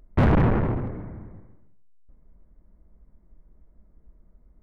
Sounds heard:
explosion